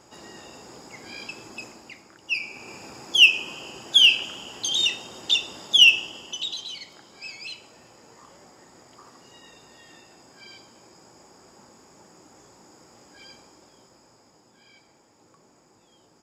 osprey chirps squawks cries
Osprey in the city, chirps, squawks cries. Crickets and city BG with airplane and traffic in far distance.